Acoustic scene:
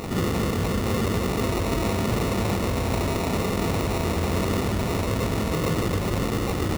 subway